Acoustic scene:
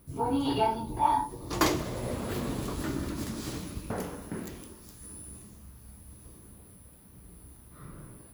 elevator